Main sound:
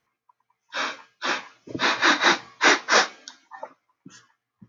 sniff